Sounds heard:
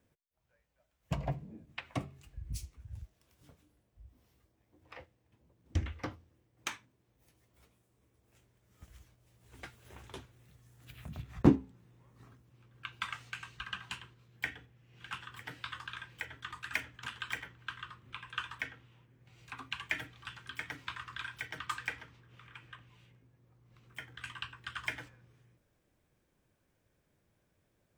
door open close, footsteps, keyboard typing, light switch